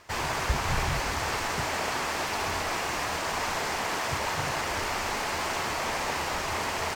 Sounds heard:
water